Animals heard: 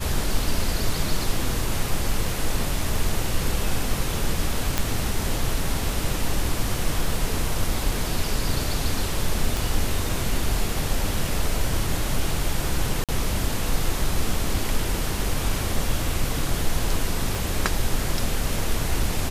Chestnut-sided Warbler